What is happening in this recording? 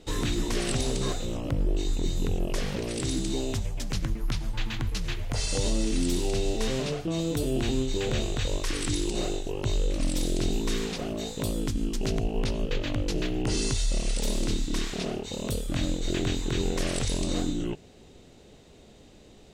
Techno Electro Music Loop 118 BPM Bass Synth Drums Robot Voice
Electro, Techno, 118, Synth, Bass, Loop, BPM, Drums, Music, Robot, Voice